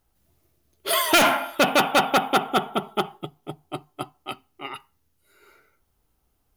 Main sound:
laughter